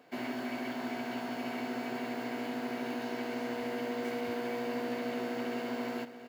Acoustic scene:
kitchen